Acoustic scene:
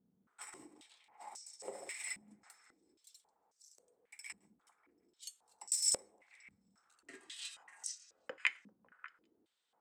kitchen